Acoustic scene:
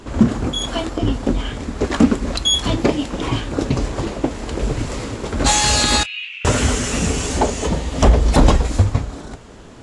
bus